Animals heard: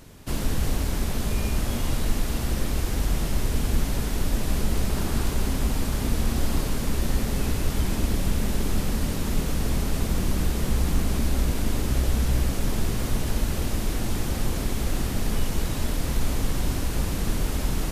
Hermit Thrush